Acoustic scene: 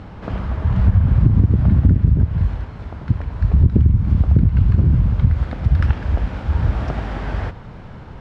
residential area